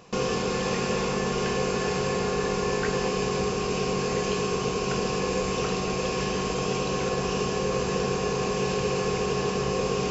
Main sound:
pump